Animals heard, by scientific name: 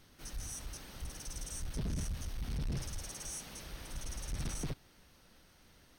Amphipsalta cingulata